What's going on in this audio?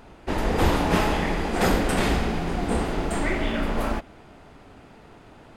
New York City NYC R Train arrives and leaves
I think this was recorded at the 28th Street Station in Manhattan
MTA, metro